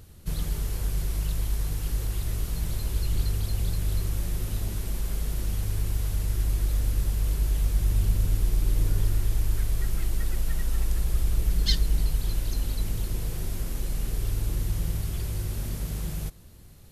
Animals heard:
Erckel's Francolin, Hawaii Amakihi, House Finch